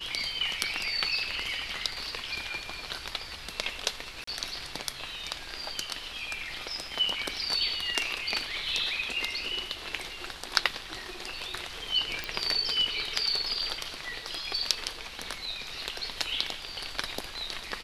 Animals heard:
Apapane, Iiwi, Red-billed Leiothrix